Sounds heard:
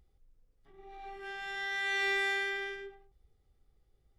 bowed string instrument, musical instrument, music